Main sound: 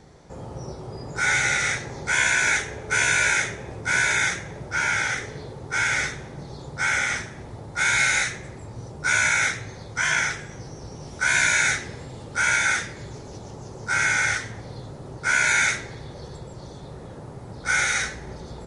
bird chirp